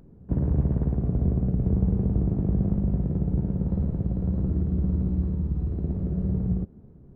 Session leftover, noise collage from filed recordings and studio.